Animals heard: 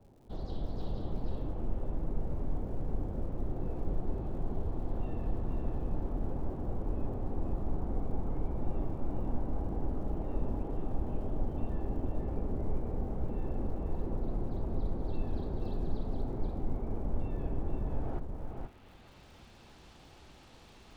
Blue Jay, Ovenbird, Red-eyed Vireo, Tufted Titmouse